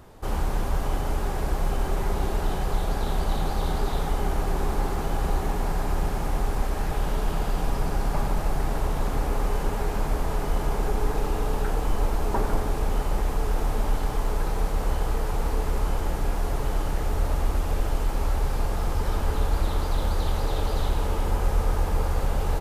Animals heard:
Ovenbird, Red-winged Blackbird